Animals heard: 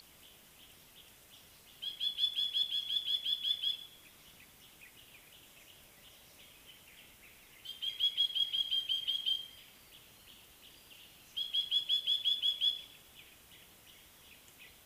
Black-collared Apalis